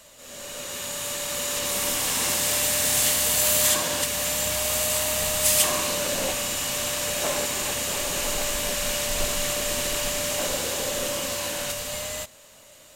Sound of vacuum cleaner